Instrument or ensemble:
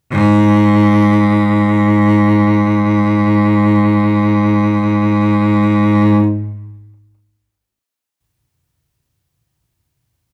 cello